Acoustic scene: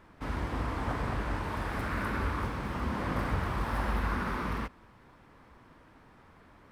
street